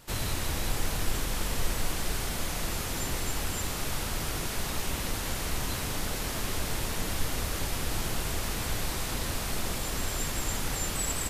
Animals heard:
Golden-crowned Kinglet, Mountain Chickadee